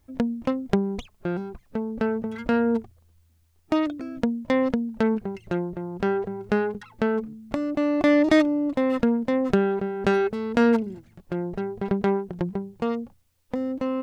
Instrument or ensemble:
acoustic guitar